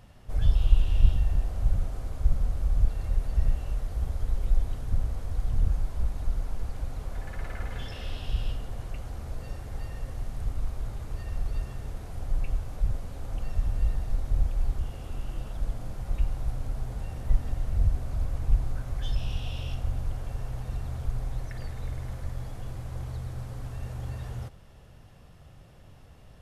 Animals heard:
Blue Jay, Red-winged Blackbird, unidentified bird